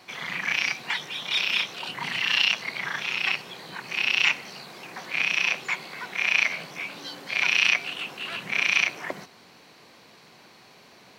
20060426.lobo.dusk.frogs
frogs croaking in the marshes, at dusk. Sennheiser ME62 into iRiver H120 / ranas croando en las marismas, al anochecer
birds, field-recording, frogs, insects, marshes, nature, pond, spring